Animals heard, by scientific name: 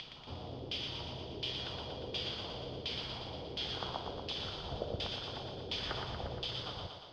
Psaltoda plaga